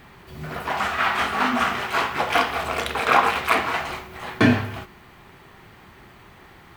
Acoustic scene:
restroom